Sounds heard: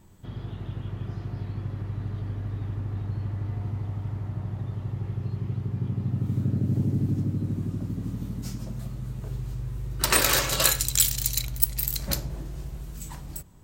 footsteps, keychain